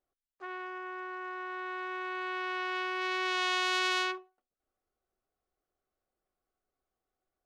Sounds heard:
trumpet, brass instrument, musical instrument, music